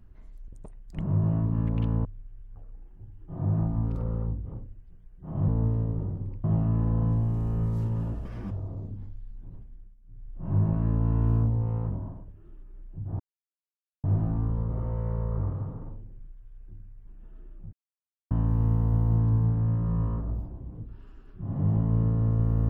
Mi vecino taladrando en su casa. My neighbor drilling in his home.